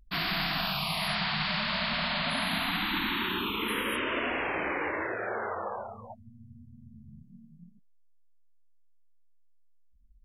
I took a picture of Pencilmation's Profile Photo face that I out and put it into the VirtualANS. To me, it sounds like it's building up to something and sounds like the THX logo, but then fails to build up to it at the end as if a sci-fi weapon failed to fire. 03/03/2003 (Russo-Georgian Sci-Fi) were end. 08/08/2008 (Russo-Georgian War)